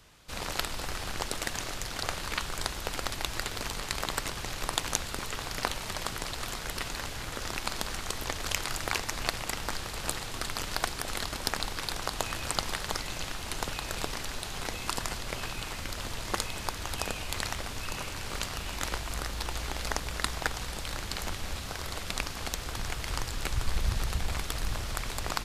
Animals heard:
American Robin